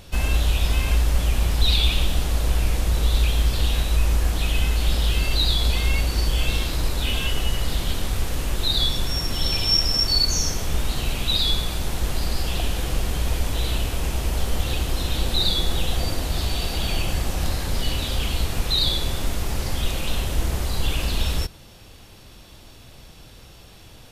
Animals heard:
Black-throated Green Warbler, Blue-headed Vireo, Eastern Wood pewee, Red-breasted Nuthatch, Red-eyed Vireo, Song Sparrow